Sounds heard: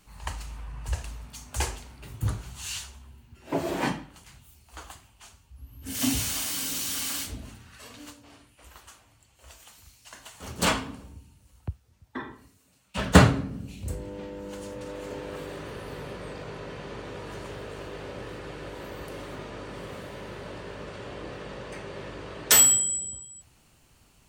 cutlery dishes, footsteps, microwave, running water